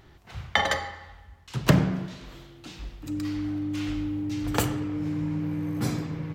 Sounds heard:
cutlery dishes, footsteps, microwave